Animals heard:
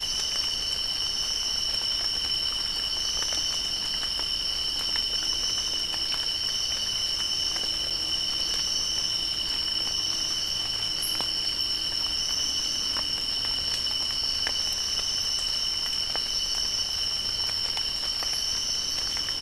White-eared Ground-Sparrow